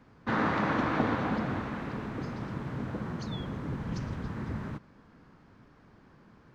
I used two Beyerdynamic MC930s, placed in ORTF fashion on the side of Ventura Blvd one evening. Some nice traffic ambiance.
Recorded with: Beyer MC930, Sound Devices 702t